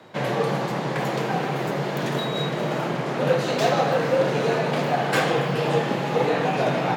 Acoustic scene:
subway station